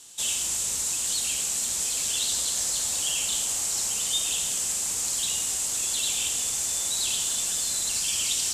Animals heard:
Black-throated Blue Warbler, Ovenbird, Red-eyed Vireo, White-throated Sparrow